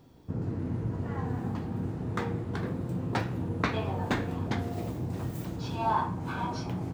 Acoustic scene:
elevator